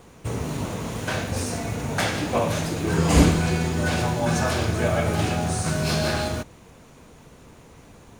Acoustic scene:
cafe